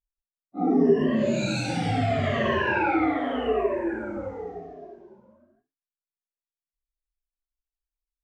Powering down your futuristic vehicle... or robot? I dunno. This one has more mid range and is a balance of ver.1 and ver.2.